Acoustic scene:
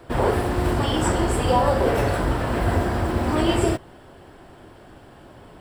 crowded indoor